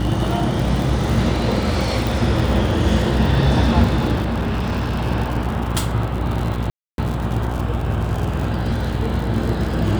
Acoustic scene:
residential area